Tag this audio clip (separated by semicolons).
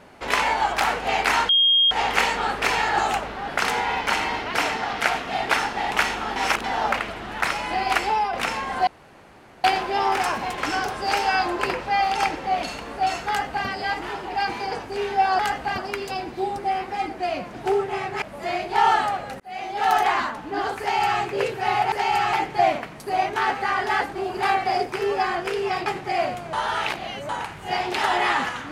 strike; women; street